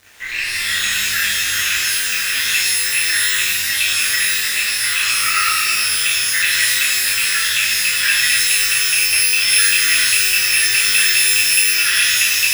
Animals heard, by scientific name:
Boana bischoffi, Dendropsophus nahdereri, Leptodactylus latrans, Scinax perereca, Sphaenorhynchus surdus